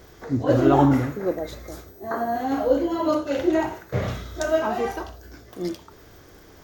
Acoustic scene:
restaurant